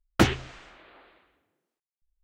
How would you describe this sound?
Crunch Drum 02
Percussion created by layering various drum sounds together and applying a few effects in FruityLoops, Audacity and/or CoolEdit. A snare sound, lightly distorted.
Drum, Hat, Layered, Percussion, Processed, Snare